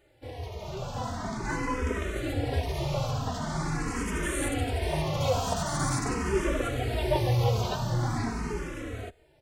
recorded somewhere in marais, paris.
motorbike, people, road, street